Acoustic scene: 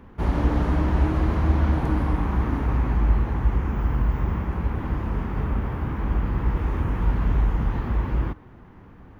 residential area